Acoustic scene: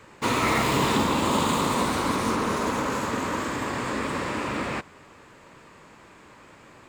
street